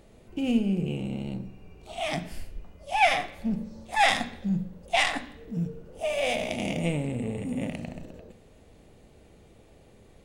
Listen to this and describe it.
AmCS JH TI24 m iiii 'je 'je
Sound collected at Amsterdam Central Station as part of the Genetic Choir's Loop-Copy-Mutate project
Amsterdam, Central-Station, Time